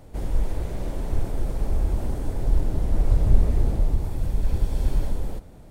Farther back on the beach facing south recorded with laptop and USB microphone.